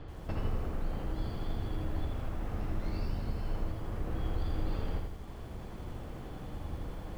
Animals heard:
American Goldfinch